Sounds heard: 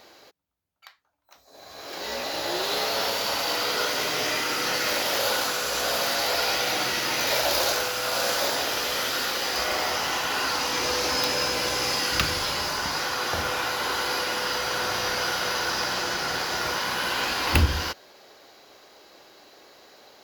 vacuum cleaner, window open close